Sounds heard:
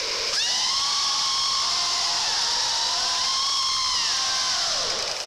applause, crowd, cheering, human group actions